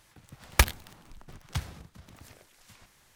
branch break snap crunch nice
crunch, break, snap